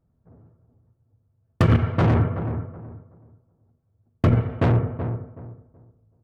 Wood Hit 01 Trash2 Around You
The file name itself is labeled with the preset I used.
Original Clip > Trash 2.
bang, boom, cinematic, distortion, drop, explosion, hit, horror, impact, industrial, percussion, percussive, pop, pow, processed, saturated, scary, sci-fi, shield, smack, strike, trashed